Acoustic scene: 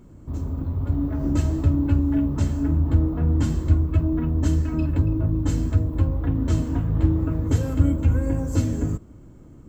car